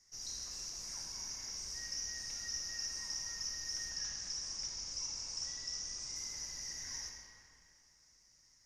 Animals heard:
Barred Forest-Falcon, Black-faced Antthrush, Collared Trogon, Gray Antbird, Plain-winged Antshrike, Purple-throated Fruitcrow